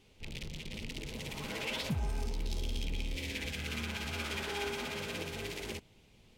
massive distorted impact
An impact sound made using NI Massive, with additional processing.
noise, distorted, impact